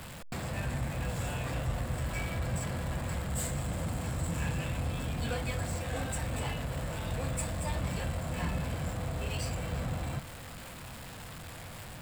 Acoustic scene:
subway